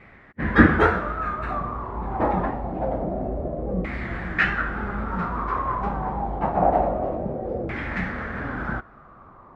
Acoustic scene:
cafe